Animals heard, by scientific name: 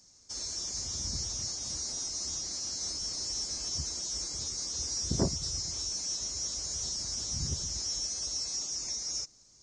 Thopha saccata